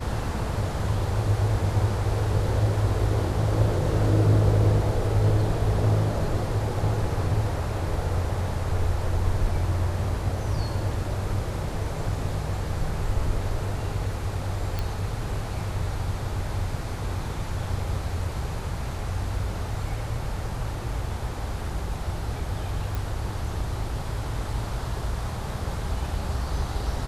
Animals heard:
Common Yellowthroat, Red-winged Blackbird